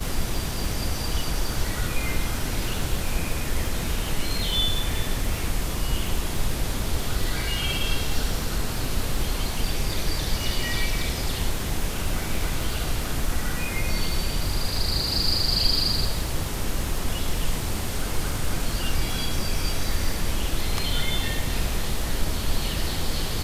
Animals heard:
American Crow, Ovenbird, Pine Warbler, Red-eyed Vireo, Rose-breasted Grosbeak, Wood Thrush, Yellow-rumped Warbler